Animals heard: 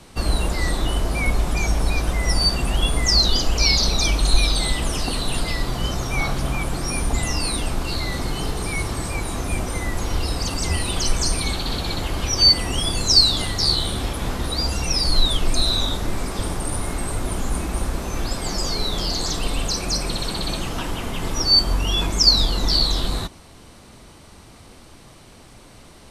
Rufous-collared Sparrow, Yellow-backed Oriole